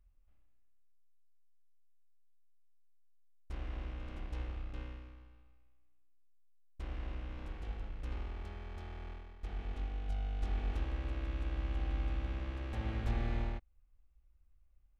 reverba-rhythm-bass
synthesized, eerie, bass